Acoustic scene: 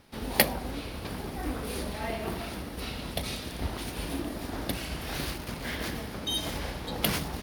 subway station